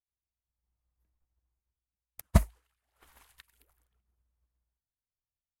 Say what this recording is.
stone in the water 080117-002 drop
stone in the water recorded in zoom H4n
water, field-recording, nature, sea, zoom, waves, ambient, stone, drop